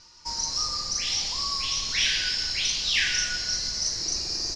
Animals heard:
Hauxwell's Thrush, Screaming Piha